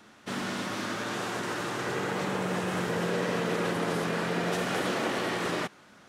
snowmobiles pull away constant noise